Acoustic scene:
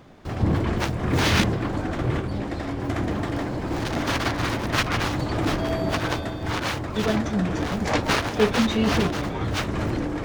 bus